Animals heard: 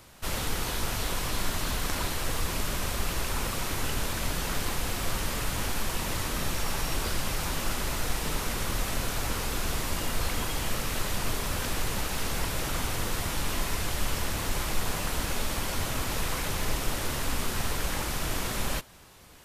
Black-throated Green Warbler, Hermit Thrush, Ovenbird